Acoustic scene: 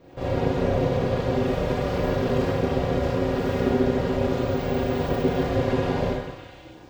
subway